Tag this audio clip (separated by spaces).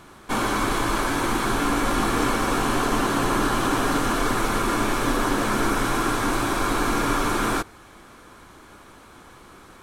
ambient background background-sound soundscape